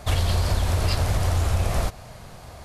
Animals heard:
Common Yellowthroat, Red-winged Blackbird